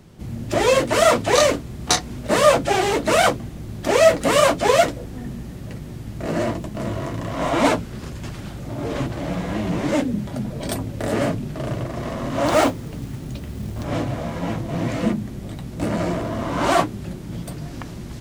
YVONNE zipper
The sound of a zipper.